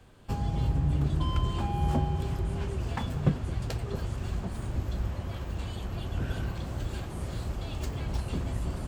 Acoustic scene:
bus